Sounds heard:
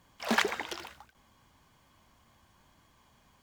water, splash and splatter, liquid